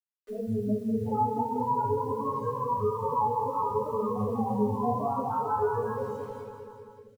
Choir loop my score
Made by FL Studio +FXs
choir, tragedy, solo, trailer, soundtrack, booming, dramatic, dynamic, sountracks, cinematic, epic, movie, loop